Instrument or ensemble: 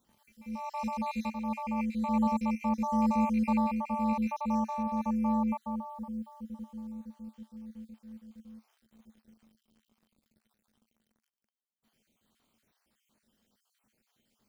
vibraphone